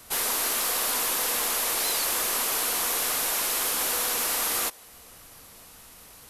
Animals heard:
Eurasian Skylark, Hawaii Amakihi